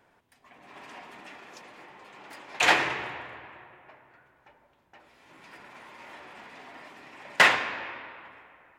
Sounds recorded from a prision.